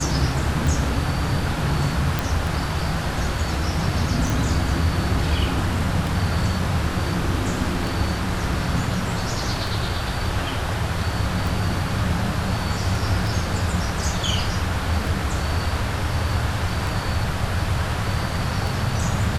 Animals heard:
Rufous-capped Warbler, Yellow-throated Vireo